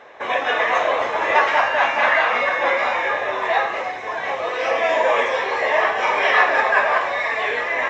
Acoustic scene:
crowded indoor